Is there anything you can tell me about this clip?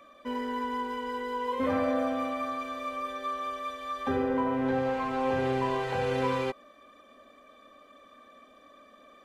Calming Background Music Orchestra
Genre: Calming, Orchestra
One of my old composition.